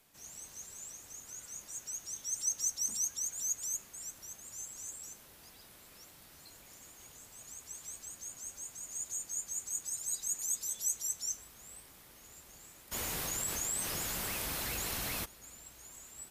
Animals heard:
Red-cheeked Cordonbleu